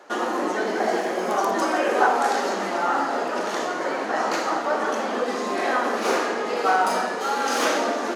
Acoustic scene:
crowded indoor